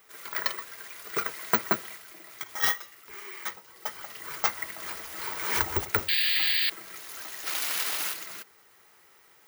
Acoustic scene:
kitchen